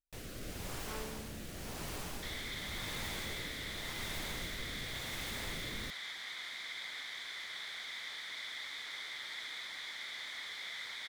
The jouhikko is a traditional, 2 or 3 stringed bowed lyre, from Finland and Karelia.